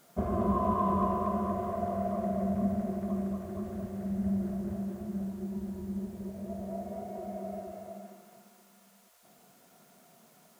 Death Horn
Processed sound effect created with a boat ferry horn field recording captured at Fort Jackson in Savannah, Georgia in the spring of 2019, for Savannah College of Art & Design
ferry, ship, horn